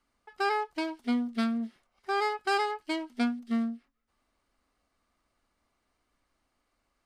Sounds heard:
wind instrument and woodwind instrument, musical instrument, music